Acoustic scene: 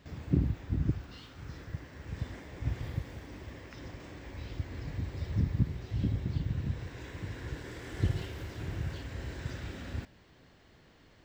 residential area